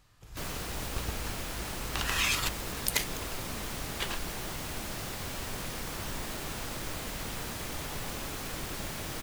blisterTabletsSeizure Grammidin
Seizure tablets from the blister.
Plastic blister with metal underlay.
Tablet diameter aprox. 15mm.
AB-stereo
metal-underlay, tablet